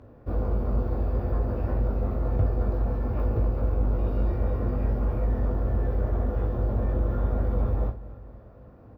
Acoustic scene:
bus